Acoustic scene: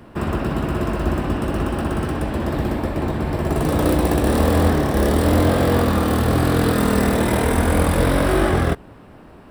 residential area